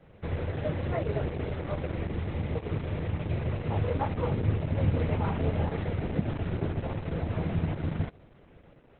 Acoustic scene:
subway